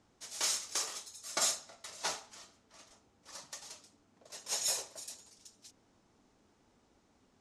TCR Soundscape HCFR JulesLP-clement
France, Pac, Soundscapes